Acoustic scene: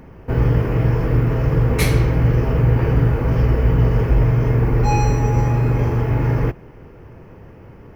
elevator